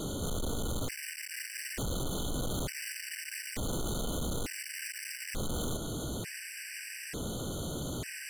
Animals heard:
Ovenbird, Red-eyed Vireo